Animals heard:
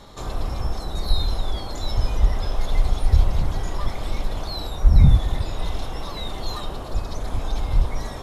Canada Goose, unidentified bird